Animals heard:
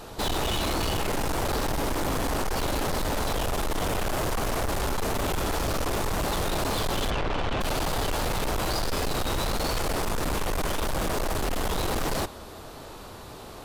Black-capped Chickadee, Eastern Wood pewee, Red-breasted Nuthatch, Red-eyed Vireo, Veery